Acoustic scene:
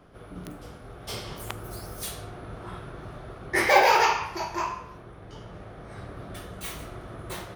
elevator